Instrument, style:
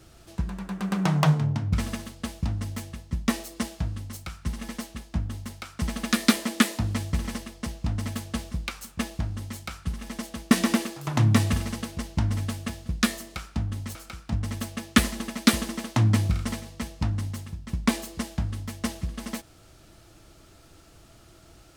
drum kit, latin